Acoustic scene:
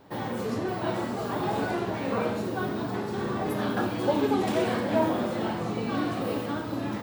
crowded indoor